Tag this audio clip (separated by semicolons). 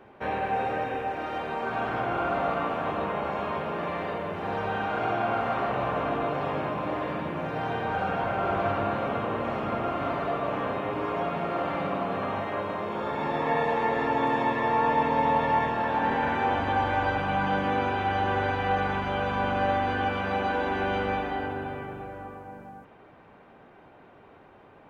canterbury; cathedral; choir; church; congregation; hymn; large; organ; space